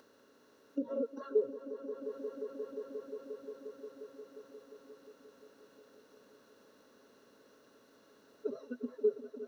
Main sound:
cough